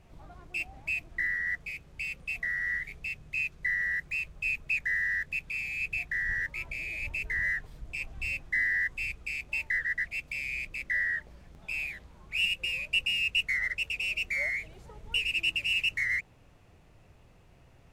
ambi - whistle
Whistle used in carnaval processions and some samba dances.
Rio, whistle, de